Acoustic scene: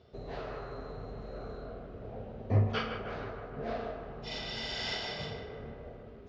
elevator